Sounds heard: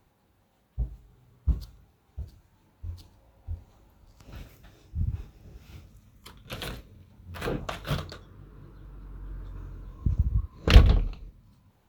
footsteps, window open close